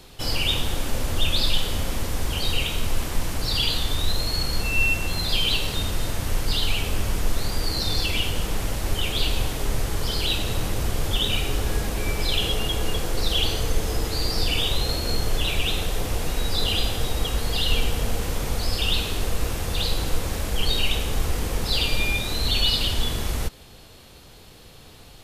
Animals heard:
Black-throated Green Warbler, Eastern Wood pewee, Hermit Thrush, Red-eyed Vireo